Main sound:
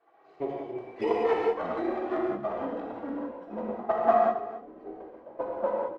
laughter